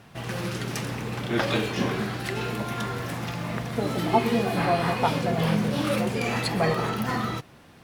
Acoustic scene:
crowded indoor